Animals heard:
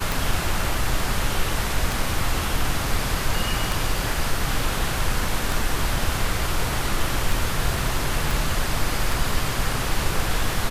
Dark-eyed Junco, Wood Thrush